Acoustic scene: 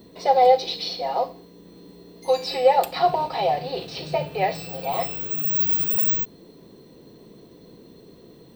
kitchen